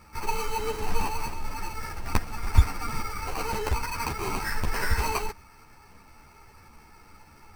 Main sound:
mosquito